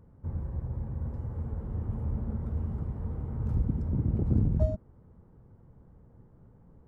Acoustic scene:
car